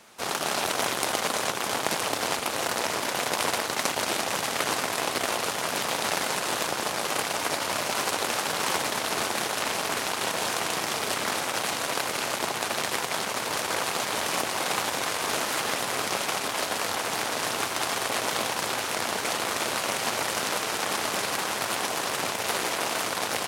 Trapped in the tent during some inclement weather. Lots of changes in rain intensity / drop size.
water, rain, weather, camping, storm